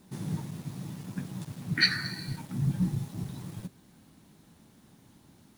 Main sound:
sniff